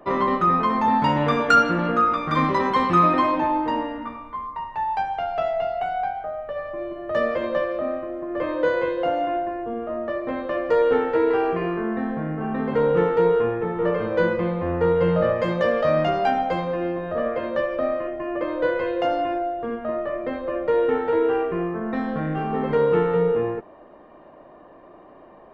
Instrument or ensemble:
solo piano